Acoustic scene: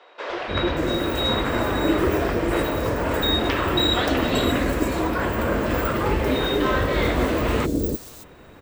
subway station